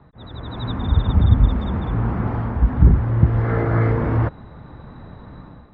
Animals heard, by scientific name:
Teleogryllus emma